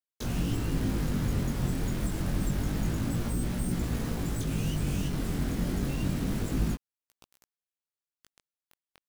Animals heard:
Tufted Titmouse